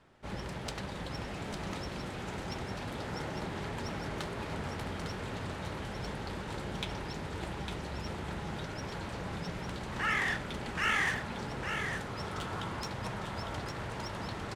Crow-in-distance
Rainy day, a lonely crow sits on a tree and caws. Several calls at a distance. Almost inaudible traffic. Recorded in a Swiss village, 1000 meters above sea level.
field-recording, Singlecrow, lightrain, bird, nature